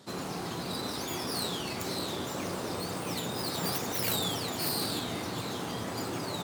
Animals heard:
Rufous-collared Sparrow